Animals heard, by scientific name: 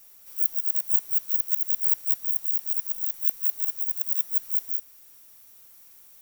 Metrioptera saussuriana